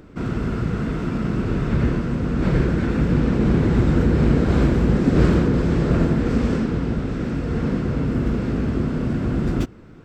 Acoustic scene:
subway